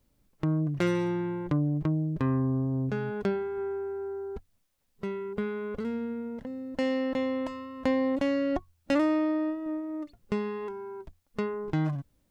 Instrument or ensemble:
acoustic guitar